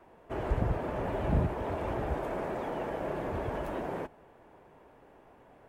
water stream + train cross bridge in countryside
train cross once time
countryside : water stream, birds,
urban : far soft cars sound
water, stream, train